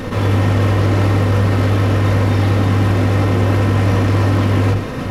rumble of an engine, maybe a compressor of some kind. Sennheiser ME62 > iRiverH120 /retumbar de una maquina, un compresor quizás
rumble, motor, house